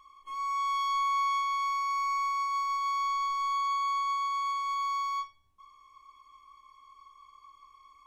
violin arco non vib C#5
violin arco non vibrato
arco, vibrato